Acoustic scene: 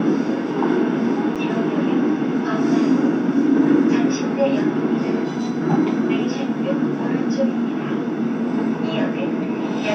subway